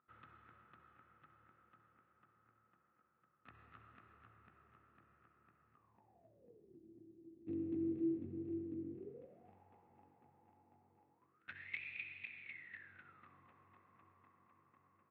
Suspense Bass
Play the note of D to F# on a fender musicmaster bass ran thru Axe-FX. Recorded @ 120BPM